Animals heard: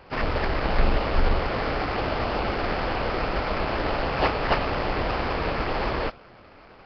American Robin, White-crowned Sparrow